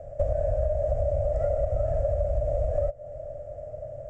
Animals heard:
Canada Goose